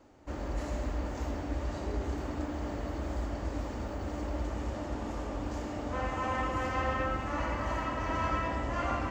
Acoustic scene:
subway station